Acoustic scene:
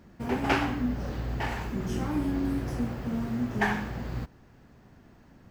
cafe